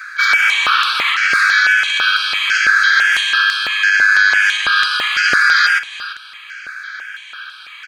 London Underground: train arriving at station, then leaving
Recorded on Marantz PMD661 with Rode NTG-2.
A london Underground train pulling into London Bridge station followed by the doors opening, then closing and finally, the train pulling out of the station.
Platform recording.
arrival, arrive, arriving, departure, Doors, field-recording, leave, leaving, London, London-Underground, people, platform, station, Subway, Train, Travel, tube, Underground